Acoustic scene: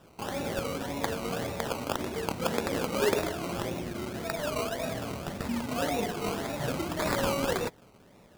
cafe